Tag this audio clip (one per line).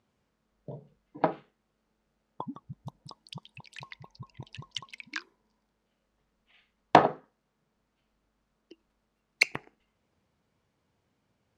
alcohol
ardbeg
bottle
drink
drinks
glass
potion
whisky